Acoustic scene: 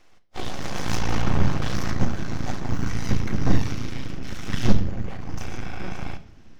bus